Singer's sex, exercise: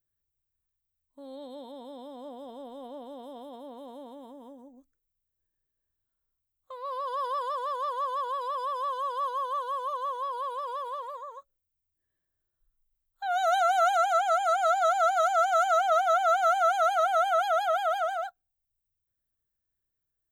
female, long tones